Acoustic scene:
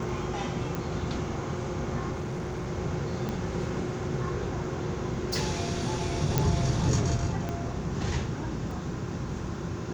subway